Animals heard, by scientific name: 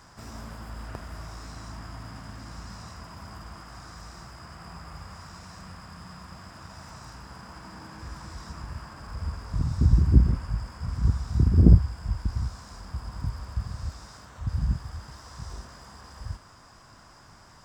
Neotibicen robinsonianus